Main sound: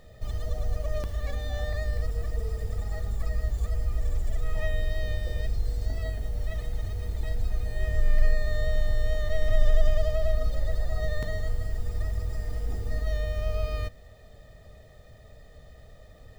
mosquito